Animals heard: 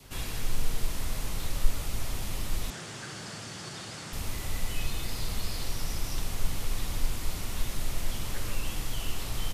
Northern Parula, Scarlet Tanager, Yellow-rumped Warbler